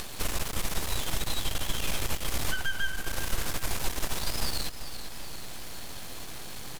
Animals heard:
Blue Jay, Eastern Wood pewee, Veery